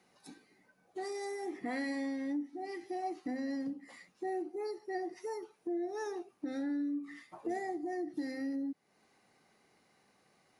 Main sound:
sigh